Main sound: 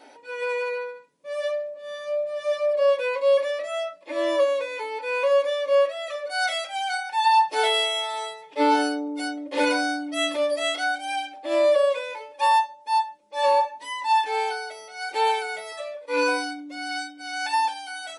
violin